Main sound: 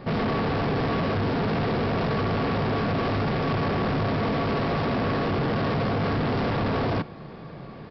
fan